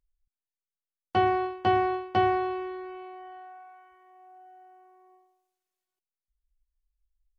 F Sharp Piano Sample
piano, sharp